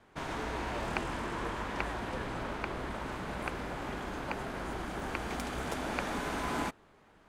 Berlin, Friedrichstraße Kochstraße crossroad amb XY
recording made in sunny day of February at Berlin, Friedrichstraße & Kochstraße crossroad near the traffic light - cars, people, clicks of the traffic light
made with Roland R-26 XY mics
ambience, Berlin, cars, city, field-recording, noise, people, soundscape, street, traffic